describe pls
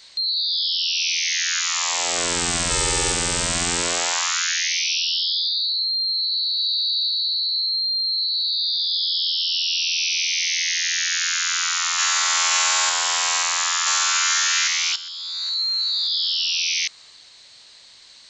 Long high pitch scream like noise with low frequency FM and high frequency AM.
high-pitch, scream